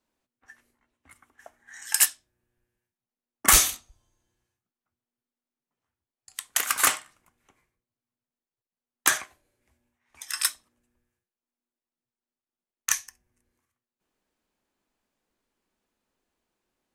AR15 chambering 2
chambering my rra AR15 .556